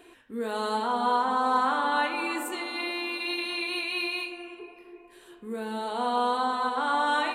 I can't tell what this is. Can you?
"rising" vocal arpeggio in a minor
A clip of me singing "rising" in an A minor arpeggio. This is part of a vocal track for a song of mine.
Recorded in Ardour with the UA4FX interface and the the t.bone sct 2000 mic.
Details (for those of you who want to use this in a mix):
The original song is in A minor, 6/4 time, 140 bpm and clip fits accordingly.
rising-vocal, arpeggio, rising, female-vocal, A-minor